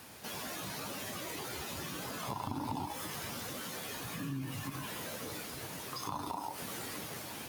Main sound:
sniff